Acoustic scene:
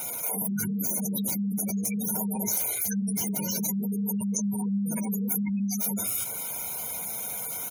restroom